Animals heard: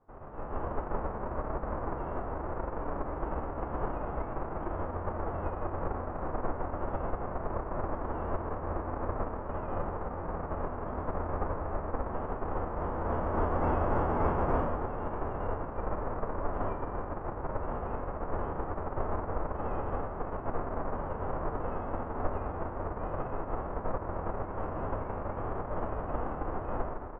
Black-throated Green Warbler, Eastern Wood pewee, Ovenbird, Red-eyed Vireo, Scarlet Tanager